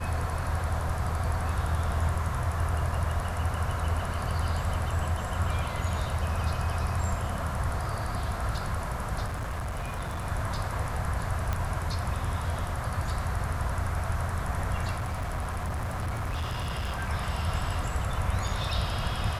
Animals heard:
Northern Flicker, Red-winged Blackbird